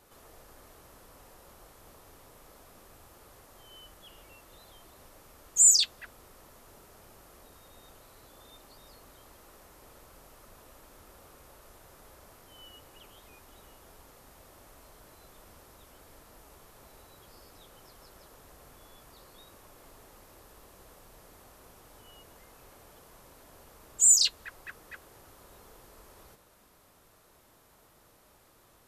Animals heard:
American Robin, Hermit Thrush, White-crowned Sparrow